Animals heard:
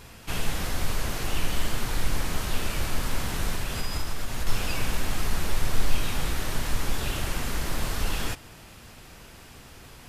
Hermit Thrush, Red-eyed Vireo